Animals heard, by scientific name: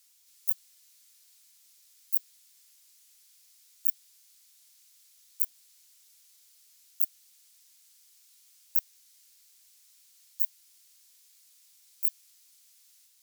Phaneroptera falcata